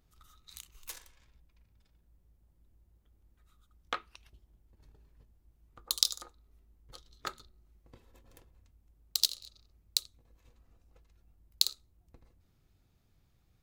Little pills splay out onto a wooden desk. The act of picking up the pills and being dropped in has also been recorded.
Equipment: SD552 & Sennheiser MKH50